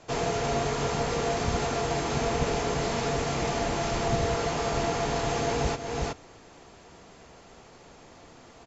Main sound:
fan